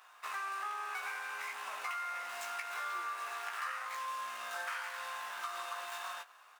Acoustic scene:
cafe